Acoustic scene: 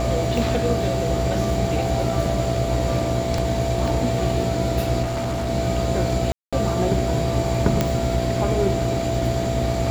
cafe